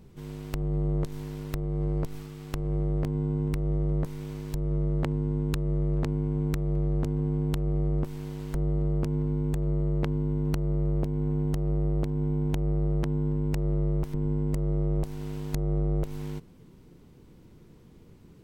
EM magnetic valve04
electromagnetic scan of a magnetic valve opening and closing in a 4 step pattern with interruptions through noise. sounds a lot like synthesized sound.